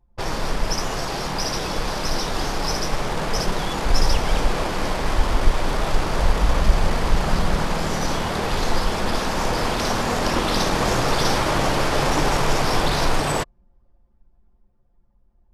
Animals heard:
Cabanis's Wren